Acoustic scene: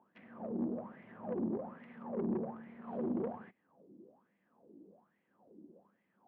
bus